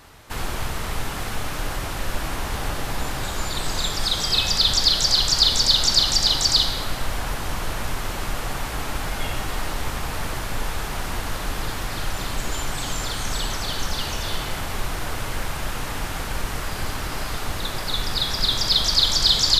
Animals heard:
Blackburnian Warbler, Ovenbird, Wood Thrush